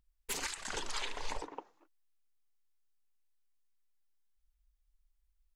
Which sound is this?
Gut Rip (Unbladed)
The unbladed version of the Gut Rip, made without the "schwing" sample. A juicy and slightly comical gore effect.
By the way, changing the rate of this sample gives some alternatives - these alternatives make the sound more akin to a impact sound if sped up or "gore explosion" if slowed down.
The articles used were out of date eggs.
blood, cartoony, comical, flesh, gore, gut, guts, rip, squidgy, tear